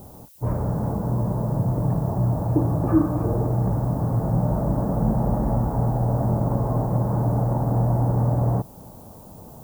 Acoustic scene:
elevator